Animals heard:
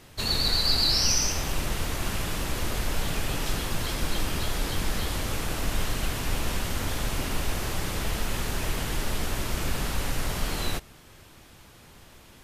Black-throated Blue Warbler, Ovenbird, Red-eyed Vireo